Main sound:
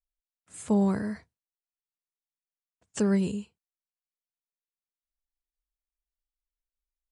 speech